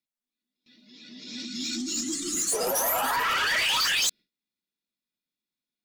A couple of synthesizer noises mixed, delayed and then reversed to give a bizarre rising sweep.